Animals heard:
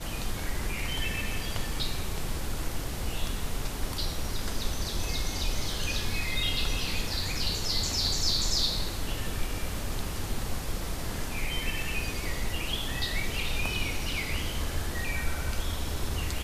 Black-throated Green Warbler, Ovenbird, Red-eyed Vireo, Rose-breasted Grosbeak, Scarlet Tanager, Wood Thrush